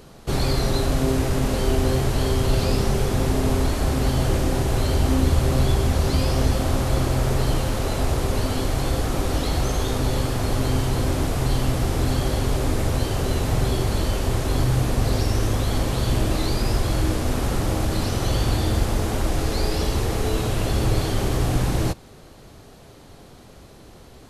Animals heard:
American Goldfinch